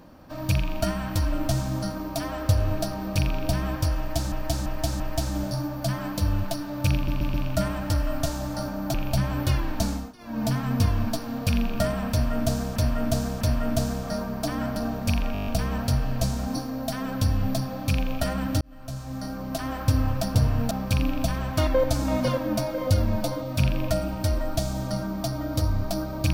Ambient electronic music 001
Ambient electronic music.
Synths:Ableton live,silenth1,synth1
dark, soundscape, synth, music, noise, ambience, atmosphere, cinematic